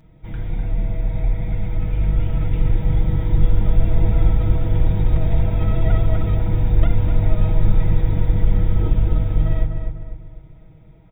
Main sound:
mosquito